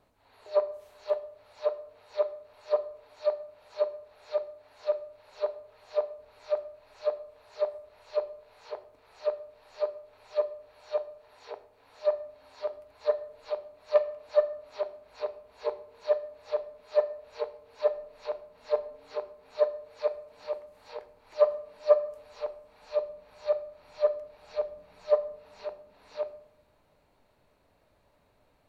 Shortwave radio static & beeps
Scrolling through various shortwave frequencies, caught a tone that slowly turned into a beep with rising tempo.
Radio used was a Grundig Yacht Boy 207 with a broken antenna, recorded on a Tascam DR-05x.